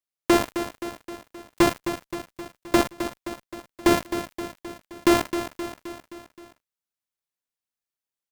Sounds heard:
explosion